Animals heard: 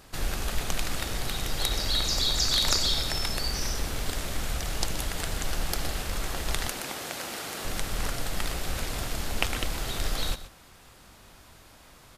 Black-throated Green Warbler, Ovenbird